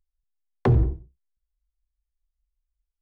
Kick effect,is perfect for drum machine,cinematic uses,video games.Effects recorded from the field.
Recording gear-Zoom h6 and Microphone - RØDE NTG5
REAPER DAW - audio processing